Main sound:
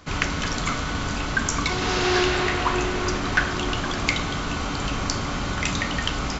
pump